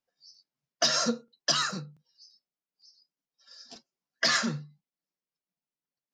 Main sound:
cough